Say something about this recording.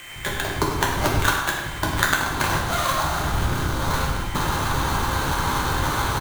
DOOR WOOD OPEN LITTLE CREAK